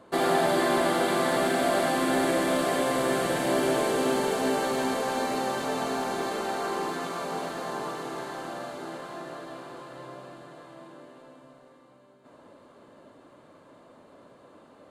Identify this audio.
I had cause to record a duet of Twinkle Twinkle Little Star (piano + male and female voices)- this is the song heavily processed using FL Studio's Edision audio editor.